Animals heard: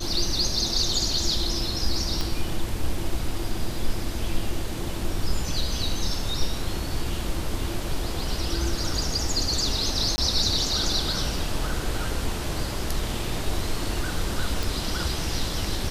American Crow, Chestnut-sided Warbler, Chipping Sparrow, Eastern Wood pewee, Indigo Bunting, Ovenbird